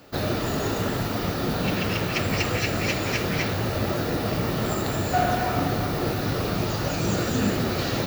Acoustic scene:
park